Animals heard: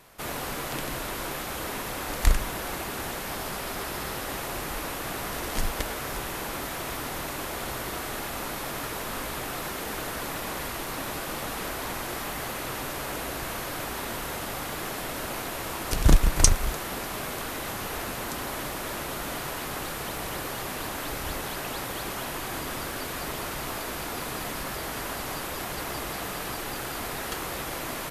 American Pipit, Dark-eyed Junco, unidentified bird